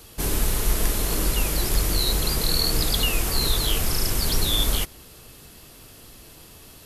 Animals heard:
Eurasian Skylark